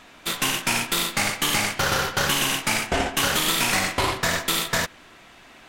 robot rhythm
robot sound machine recorded and processed with vst and keyboard
artificial, electromechanics, electronics, fantasy, industrial, machine, machinery, mechanical, robot, robotics, science-fiction, sci-fi